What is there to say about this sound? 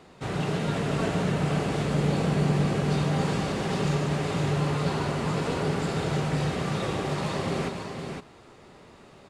30.04.2018 podlewanie drzew wrocławska
30.04.208: around 12.00 a.m. Field recording made through the window on Wrocławska street in the center of Poznań (Poland). Sound of watering plant/trees that grow in huge pots. No processing, only fade in/out (zoom h4n + shhure vp88).
city, street, water-cart, field-recording, Poland, watering, Poznan, noise, fieldrecording